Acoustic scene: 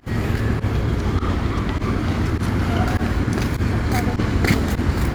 park